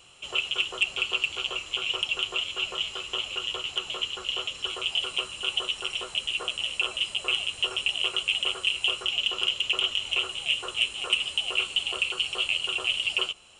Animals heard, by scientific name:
Boana faber, Physalaemus cuvieri, Sphaenorhynchus surdus